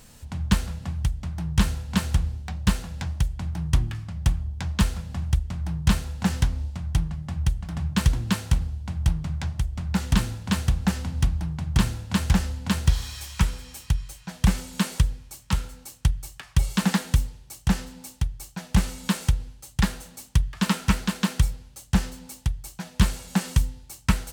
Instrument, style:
drum kit, rock